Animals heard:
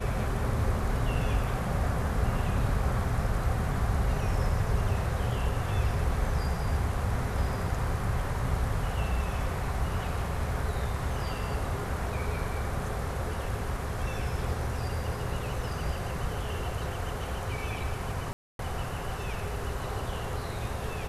Baltimore Oriole, Blue Jay, Northern Flicker